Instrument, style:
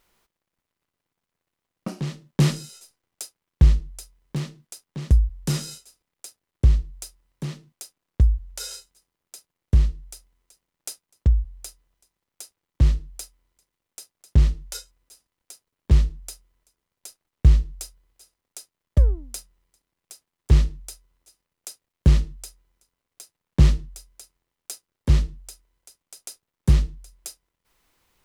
drum kit, reggae